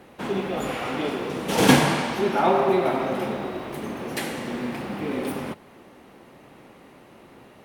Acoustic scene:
subway station